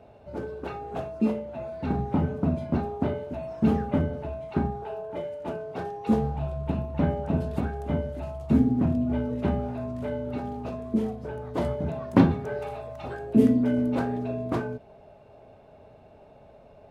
Bali Cremation Ceremony - Prelude
Recorded here is the prelude music for the cremation, or Ngaben ceremony taking place in Ubud Bali, Indonesia.
The gamelan musicians are heard playing at the temple as the elaborate coffin is prepared just prior to the procession to the cremation site where it will be burned.
Sony PCM-D50
Buddha, indonesia, ubud, gamelan, burn, pyre, field-recording